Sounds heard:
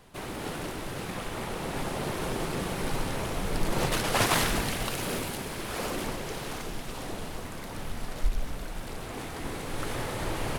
waves and surf, ocean, water